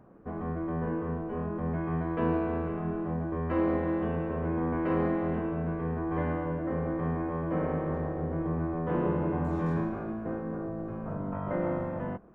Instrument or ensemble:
solo piano